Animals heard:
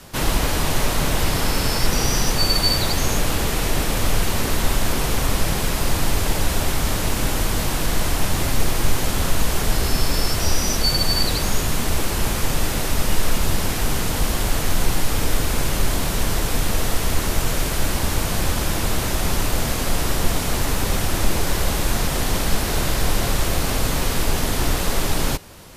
Black-throated Green Warbler